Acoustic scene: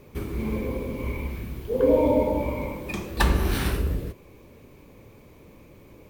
elevator